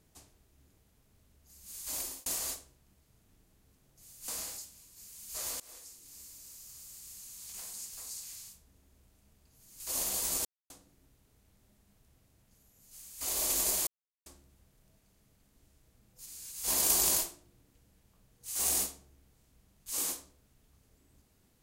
Deospray Antiperspirant
spraying several times with a bottle of deodorant;
recorded in stereo (ORTF)
deo, spray